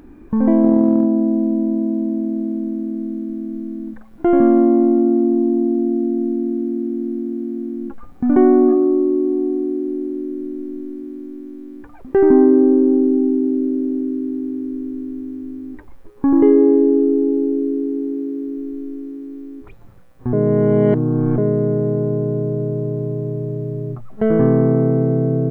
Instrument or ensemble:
electric guitar